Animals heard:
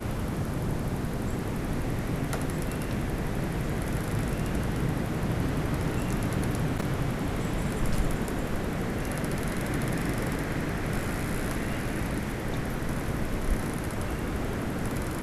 Tufted Titmouse